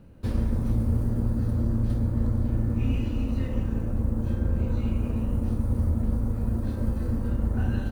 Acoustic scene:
bus